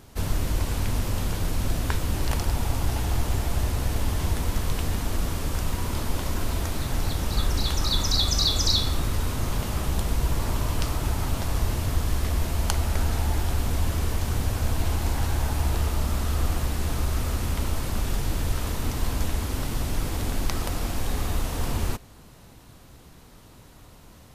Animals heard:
American Crow, Ovenbird